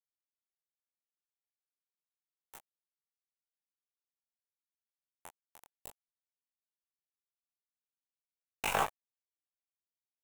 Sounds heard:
footsteps, keychain